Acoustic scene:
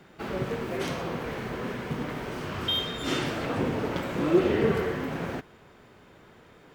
subway station